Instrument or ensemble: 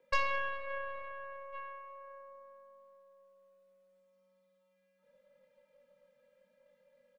dan tranh